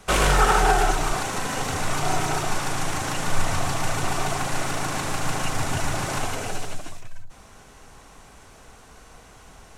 I recorded myself starting up my old 2001 Mustang that we rarely drive. Something I did every day and never thought about. I bought this car while still living in my old Church Hill neighborhood. I can still see it park out front of that old house....